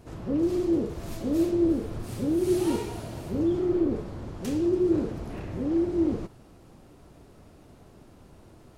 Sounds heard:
bird, wild animals, animal